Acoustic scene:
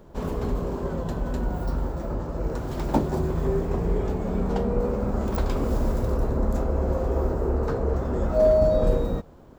bus